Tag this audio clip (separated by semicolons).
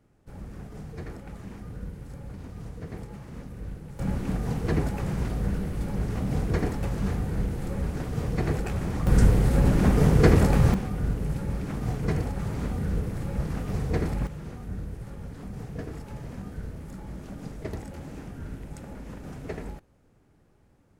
dishwasher; machine; washer; washing